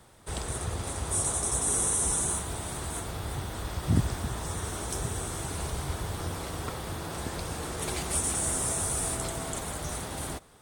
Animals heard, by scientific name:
Pauropsalta mneme